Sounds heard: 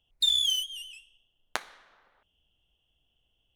fireworks, explosion